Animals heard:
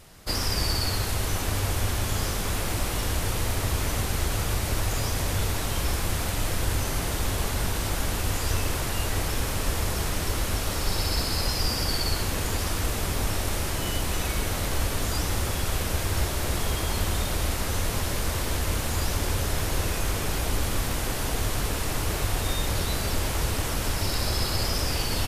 Hermit Thrush, Orange-crowned Warbler, Pacific-slope Flycatcher